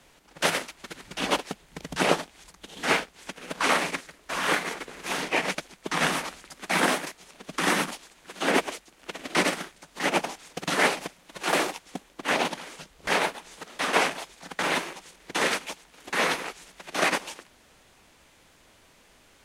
Snow footsteps 1
One person walking over crisp approx 5" deep snow. Recorded in Scottish Borders December 2009.
Sony ECM MS907 and Edirol R-09HR
wilderness, wild, Scotland, walking, ice, outdoors, winter, field-recording, December, Christmas, snow, hiking